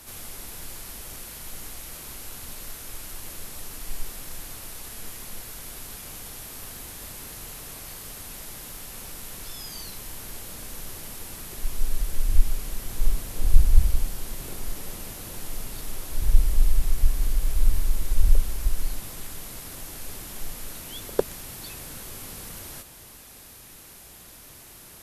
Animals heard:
Hawaii Amakihi, House Finch